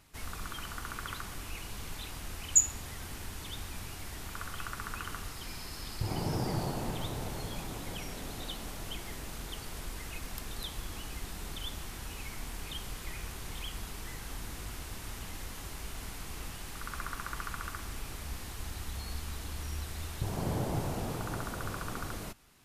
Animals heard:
Black-headed Grosbeak, Northern Flicker, Orange-crowned Warbler, Pacific-slope Flycatcher